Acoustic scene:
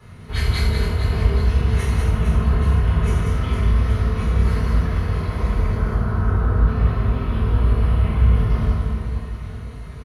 park